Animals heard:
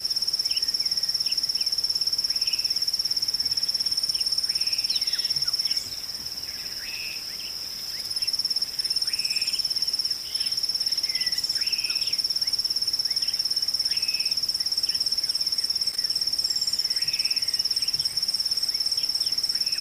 Parrot-billed Sparrow, Slate-colored Boubou